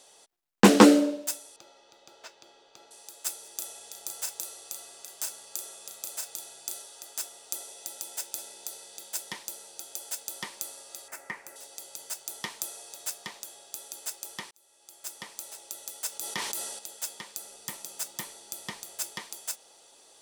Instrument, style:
drum kit, afrocuban